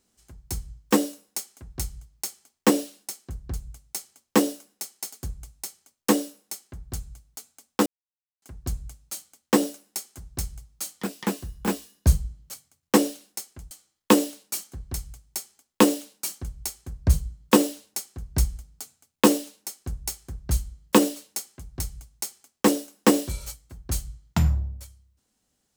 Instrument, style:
drum kit, rock